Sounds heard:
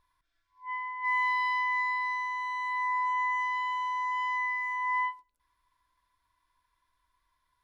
wind instrument and woodwind instrument, musical instrument, music